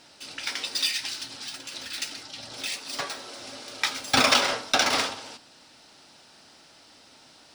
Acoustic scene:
kitchen